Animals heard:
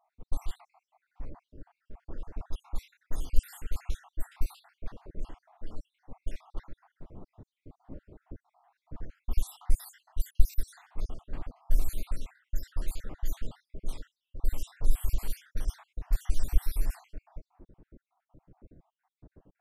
Gray-crowned Rosy-Finch